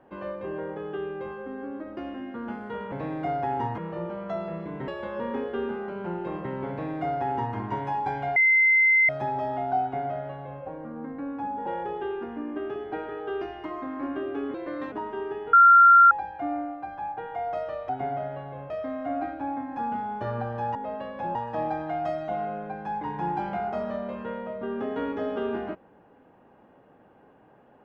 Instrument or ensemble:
solo piano